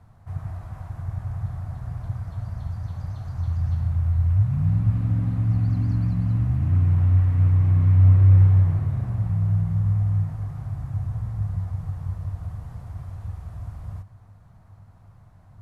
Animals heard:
Ovenbird, Yellow Warbler